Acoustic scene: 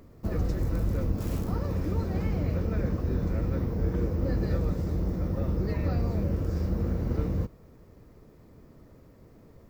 car